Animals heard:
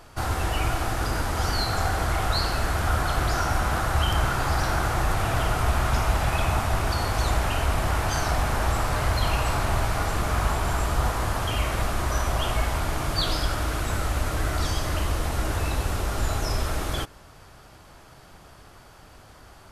American Crow, Gray Catbird